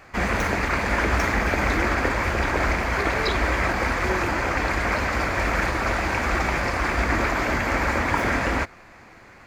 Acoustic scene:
park